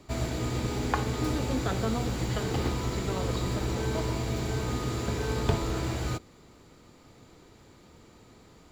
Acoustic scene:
cafe